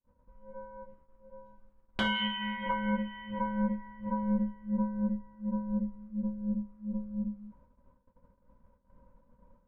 Hit metal pan cover bell vibration deep
Beating metal pan's cover with a wooden stick. Very similar with the bell sound. Long, bright and clear sound. Recorded on Zoom H6's shotgun mic.
bell, cover, deep, hit, metal, pan, stick, vibration, wooden